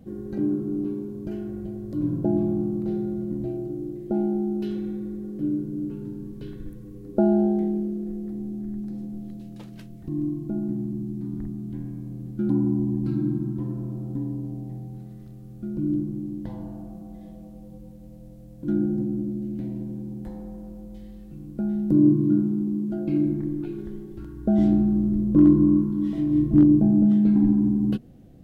Samples gongs0
3 gongs rexorded by themselves. Then I layered the lines....
himalayan, gongs, 3, resonance, indonesian, vibration